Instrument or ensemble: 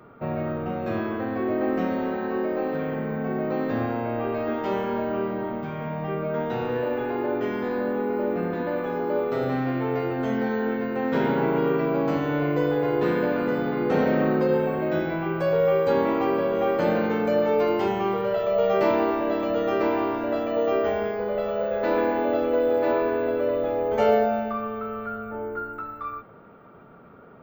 solo piano